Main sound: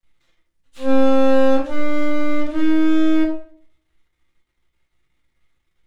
saxophone